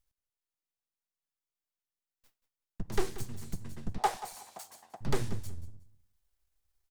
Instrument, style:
drum kit, neworleans